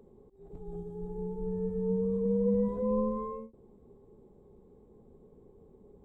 A sci fi spaceship speeding up.
Recording Credit (Last Name): Frontera